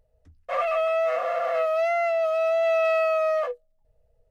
Solo recording of shofar (ram's horn) blasts